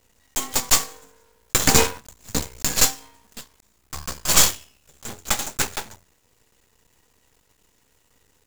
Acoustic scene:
kitchen